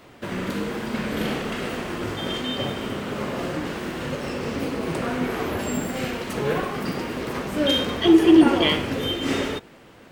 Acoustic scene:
subway station